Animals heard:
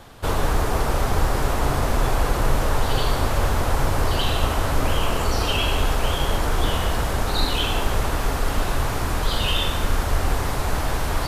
Red-eyed Vireo, Scarlet Tanager